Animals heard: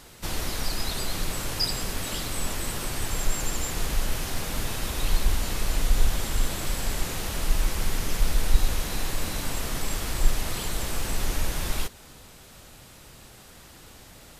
Dusky Flycatcher, Golden-crowned Kinglet, Mountain Chickadee, Red-breasted Nuthatch, Yellow-rumped Warbler